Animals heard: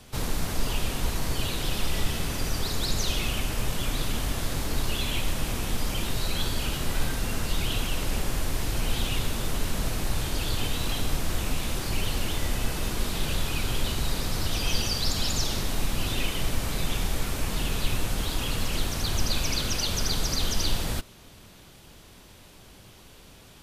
Chestnut-sided Warbler, Eastern Wood pewee, Ovenbird, Red-eyed Vireo, Wood Thrush